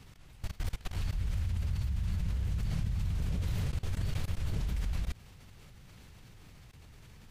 AMBIENT LOOP - Perfect Spectacular Hi-Quality Rain + Thunderstorm 003
A longer seamless loop of thunder and lightning that crackles, booms and rumbles. Very heavy bass and extremely high quality audio. Recorded with a H4 Handy Recorder. (my personal favorite clip in the Thunderstorm series, very speaker-rocking with the incredible bass from the thunder!)